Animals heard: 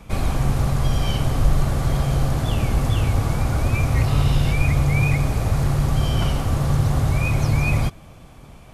Blue Jay, Northern Cardinal, Red-winged Blackbird, Tufted Titmouse